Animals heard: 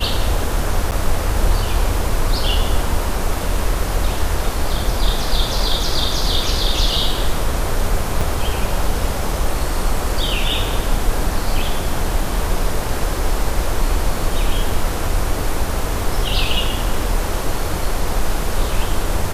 Ovenbird, Red-eyed Vireo